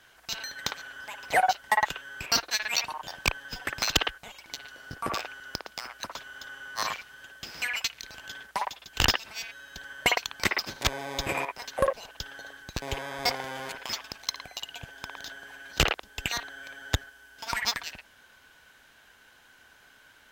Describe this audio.
Freya a speak and math. Some hardware processing.